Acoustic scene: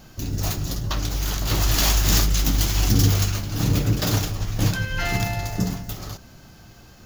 elevator